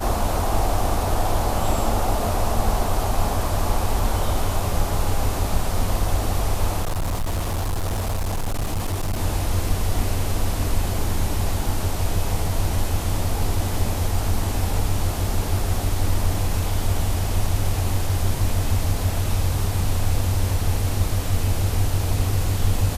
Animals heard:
Brown Creeper